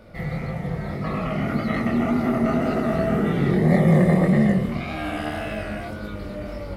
S035 Camels Mono
Camel groans and moans